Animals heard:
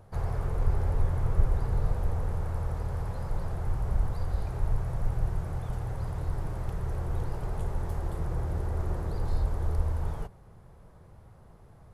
Eastern Phoebe